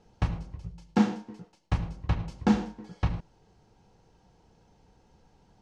Simple 80bpm drum loop with room reverb.
beat, drum, drums, loop, room